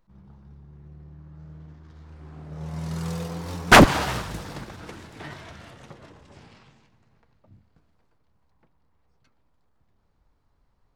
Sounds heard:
car, motor vehicle (road), vehicle